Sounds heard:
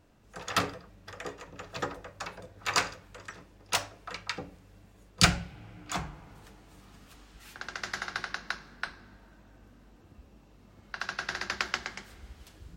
door open close